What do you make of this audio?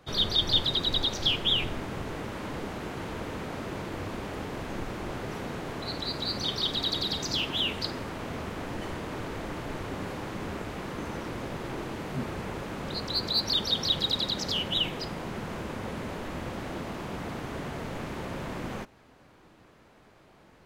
Recorded during a hike in the Pyrénees in France (summer 2016).
Fieldrecording, Bird, Chaffinch, Mountain